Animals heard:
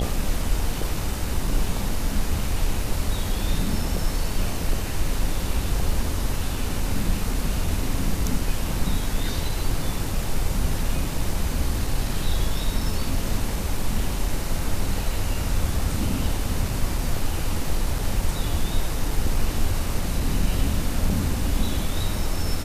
Black-throated Green Warbler, Eastern Wood pewee